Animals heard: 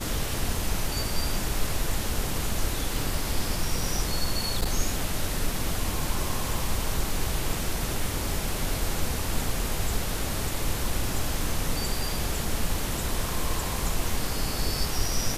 Black-throated Green Warbler, Hairy Woodpecker